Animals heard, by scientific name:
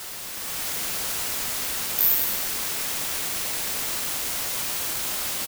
Isophya plevnensis